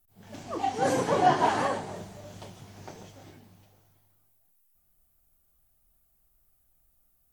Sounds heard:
crowd, laughter, human group actions, human voice